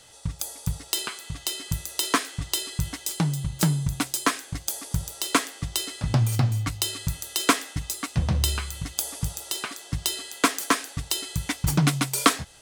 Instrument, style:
drum kit, latin